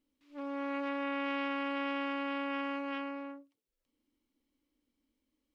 trumpet-csharp4
Part of the Good-sounds dataset of monophonic instrumental sounds.
sample, single-note